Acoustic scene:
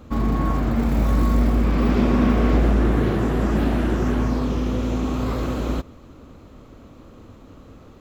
street